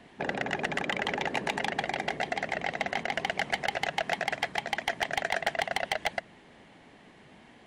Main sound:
clapping